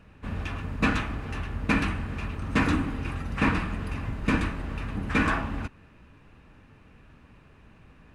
110817- piledriver from cab
17.08.2011: eighteenth day of ethnographic research about truck drivers culture. Renders in Denmark. The river port in the center of Renders. Unbelievable noisy and beautiful sound of piledrivers and drill. During the unload some steel staff. Sound recorded from the truck cab perspective.
drill, drone, field-recording, machine, noise, piledriver, rhythm